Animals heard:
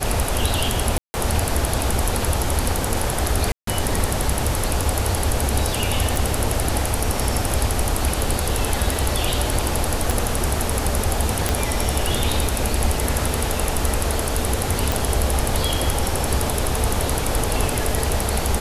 Red-eyed Vireo